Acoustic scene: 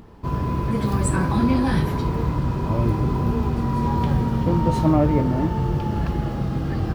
subway